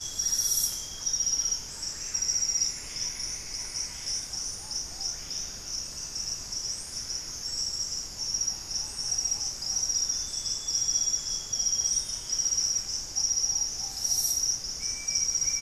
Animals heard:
Amazonian Grosbeak, Buff-breasted Wren, Golden-crowned Spadebill, Plumbeous Antbird, Ringed Woodpecker, Ruddy Pigeon, Screaming Piha, Thrush-like Wren